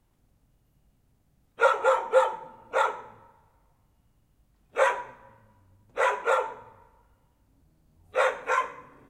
ATMO EXT - Quiet night, dogs are barking
Dogs, Night